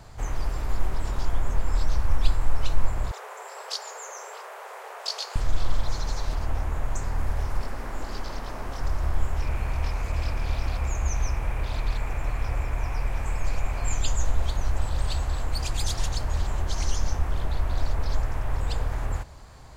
The sound of Sandmartins flying over a meadow. Recorded in August 2009 in Perthshire / Scotland, using 2 AT3031 microphones and an Oade Brother modified FR-2LE recorder.
birds, scotland, sandmartins, engine, field-recording